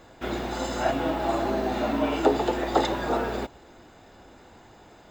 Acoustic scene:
cafe